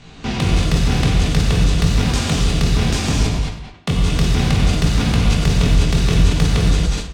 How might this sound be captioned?
Drum Beat 6 - 95bpm
Groove assembled from various sources and processed using Ableton.
percussion-loop, drum-loop, drums, groovy